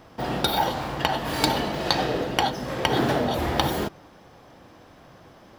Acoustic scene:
restaurant